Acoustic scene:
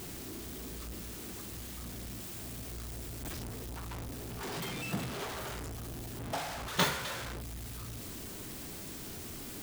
kitchen